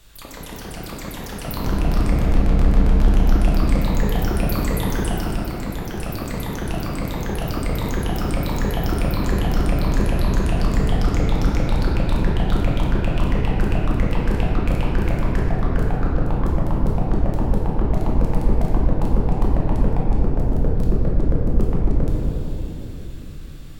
gh850pxjbsvfur47
sounds created with modular synthesizer
synthesis, biiip, modular